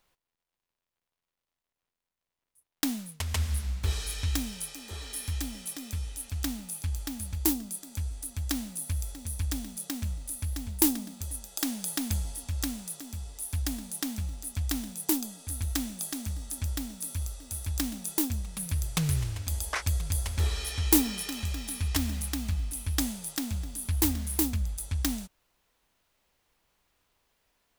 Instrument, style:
drum kit, jazz